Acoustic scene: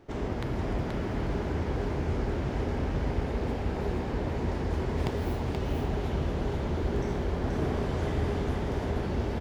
subway station